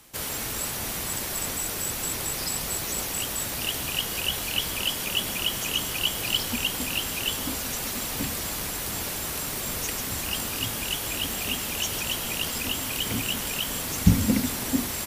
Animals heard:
Yellow-breasted Apalis